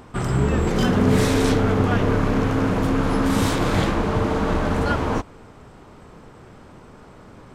XY City Night sidewalk building russian speech
Recorded: 2017.03.23
Device: ZOOM H6 (XY mic)
A plodders works with shovels and talking in the night Moscow (Strogino district).
building, construction, plodders, shovel, voices